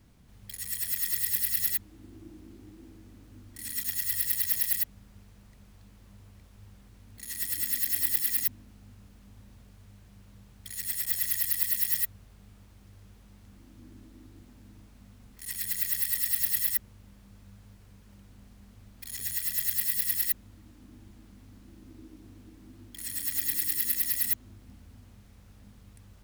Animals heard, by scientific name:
Parnassiana chelmos